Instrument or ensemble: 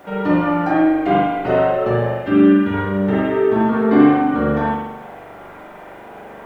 solo piano